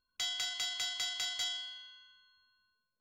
Winner! - Metal Bell Ringing Remix
We have a winner, folks! It's a bell ringing quickly, and then trailing off. Remixed from Metal Bell Ringing by Michorvath.
bell, clanging, contest, ding, dinging, metal, ringing, winner